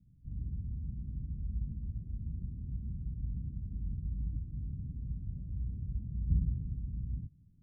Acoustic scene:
residential area